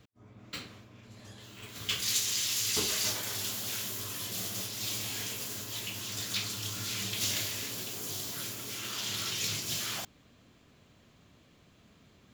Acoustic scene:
restroom